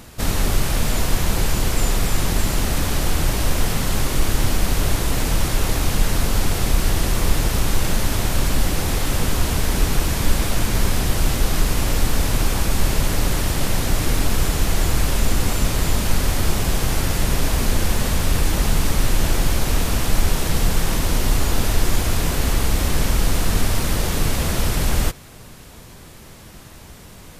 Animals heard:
Golden-crowned Kinglet